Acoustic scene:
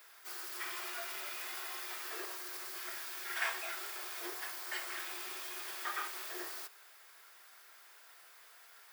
subway